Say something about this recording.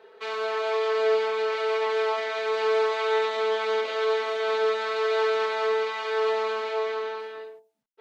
One-shot from Versilian Studios Chamber Orchestra 2: Community Edition sampling project.
Instrument family: Strings
Instrument: Violin Section
Articulation: vibrato sustain
Note: A3
Midi note: 57
Midi velocity (center): 63
Microphone: 2x Rode NT1-A spaced pair, Royer R-101 close
Performer: Lily Lyons, Meitar Forkosh, Brendan Klippel, Sadie Currey, Rosy Timms
midi-note-57, single-note, violin, a3, vibrato-sustain, midi-velocity-63, multisample, strings, violin-section, vsco-2